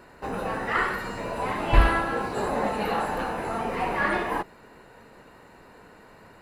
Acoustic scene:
cafe